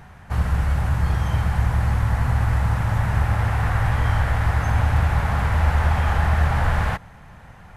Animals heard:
Blue Jay